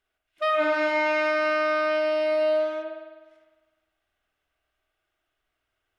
Sax Tenor - D#4 - bad-attack bad-richness bad-timbre
Part of the Good-sounds dataset of monophonic instrumental sounds.
instrument::sax_tenor
note::D#
octave::4
midi note::51
good-sounds-id::5215
Intentionally played as an example of bad-attack bad-richness bad-timbre
Dsharp4, sax, good-sounds, single-note, tenor, neumann-U87, multisample